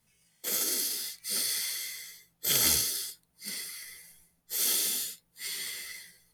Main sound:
sniff